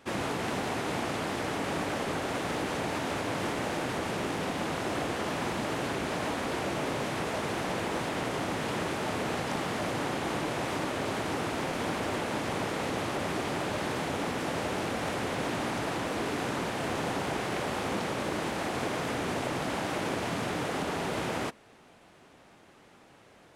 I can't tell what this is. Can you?
A mid-sized waterfall in Western Sweden in summer with a lot of water.
Recorded with a Sony DV-camera and a Sony stereo microphone ECM-MS907
Waterfall, Field-recording, Nature, Water